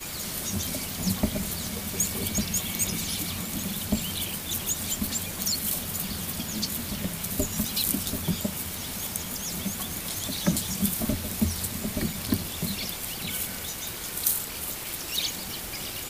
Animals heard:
Red-billed Firefinch